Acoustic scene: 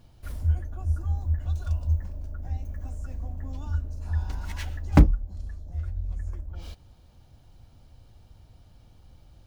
car